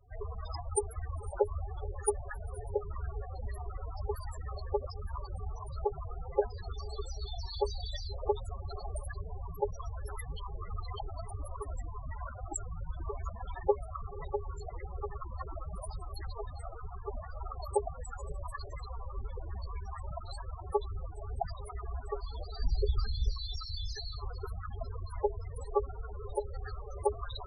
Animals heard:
Ovenbird